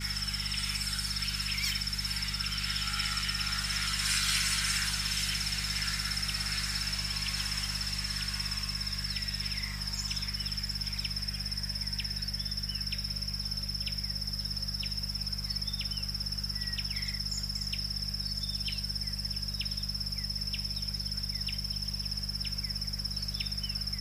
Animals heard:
African Bare-eyed Thrush, Gray Wren-Warbler